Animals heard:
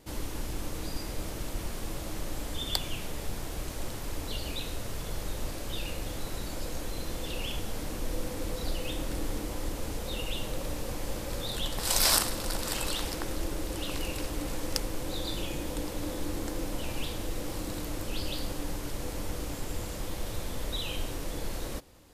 Red-eyed Vireo, Winter Wren